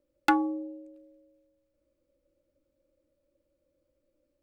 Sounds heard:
tabla, drum, percussion, musical instrument, music